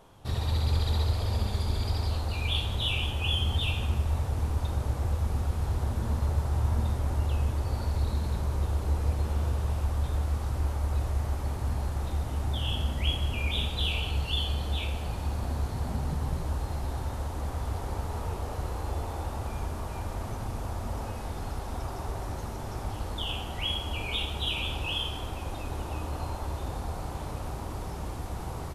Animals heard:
Hairy Woodpecker, Scarlet Tanager